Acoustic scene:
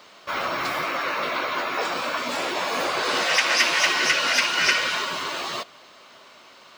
park